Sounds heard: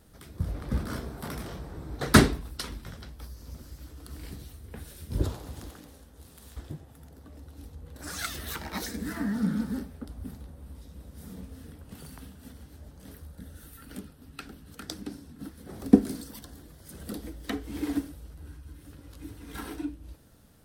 wardrobe drawer open close